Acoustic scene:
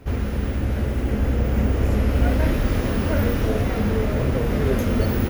bus